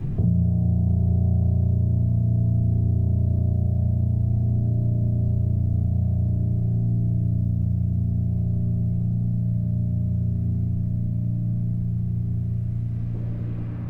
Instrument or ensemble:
grand piano